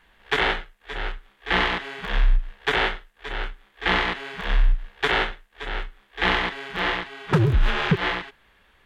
State of Emergency
A Panic Type Sound